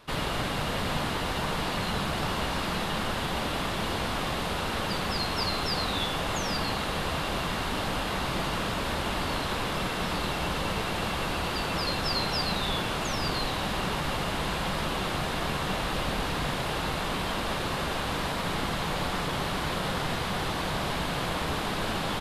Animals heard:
Cabanis's Ground-Sparrow